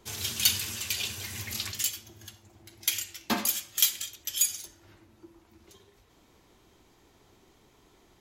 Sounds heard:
cutlery dishes, running water